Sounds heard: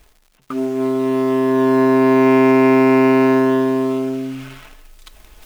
wind instrument and woodwind instrument, musical instrument, music